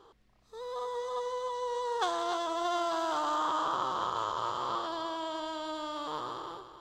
moan4 ECHO
moan 4 is a creepy sound with echo done with audiocity by Rose queen of scream. Just a basic scarey moan that is haunting.